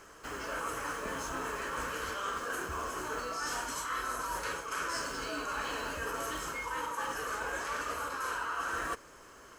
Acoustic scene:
cafe